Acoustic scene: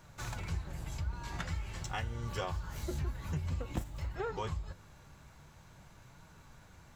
car